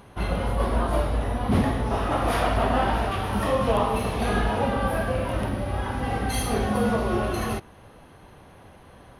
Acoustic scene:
cafe